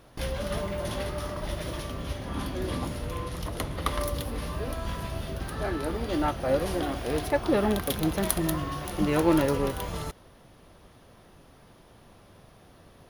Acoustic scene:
crowded indoor